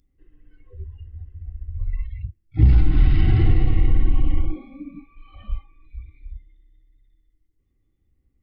a more advanced beast roar from the first.